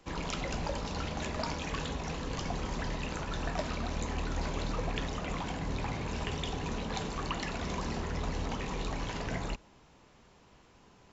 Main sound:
pump